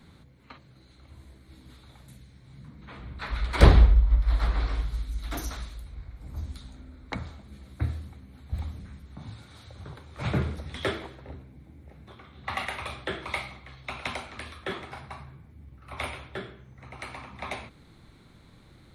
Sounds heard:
footsteps, keyboard typing, window open close